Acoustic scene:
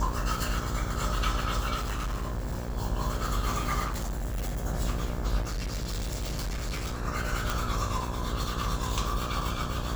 restroom